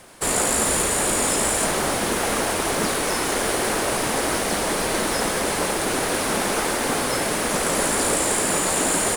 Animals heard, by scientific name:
Tettigonia cantans